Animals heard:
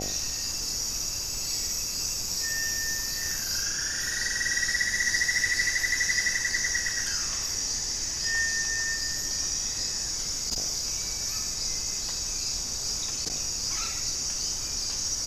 Cinnamon-throated Woodcreeper, Hauxwell's Thrush, unidentified bird